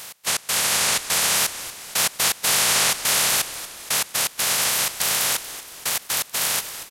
Dorf, Regen, Auto, Stark
A record on a rainy day